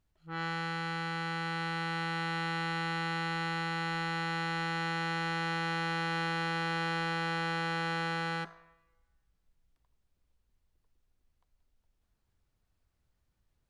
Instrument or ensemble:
accordion